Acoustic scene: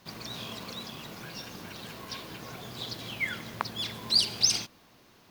park